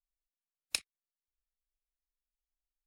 Different Click sounds
Click, stone